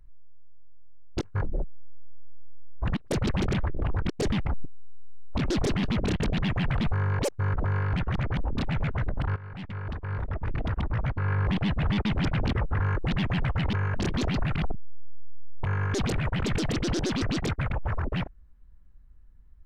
Analox x scratching test rendered direct to drive during new sound mapping test. These tests are performed daily to protect the public and ensure the quality of these sounds. Thank you all... digital dissecting recommended.